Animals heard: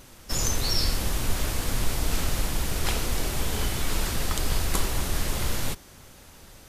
Brown Creeper